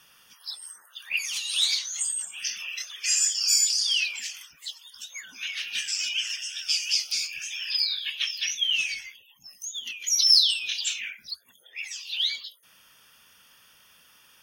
Birds Forest Nature
Birds, Nature, Forest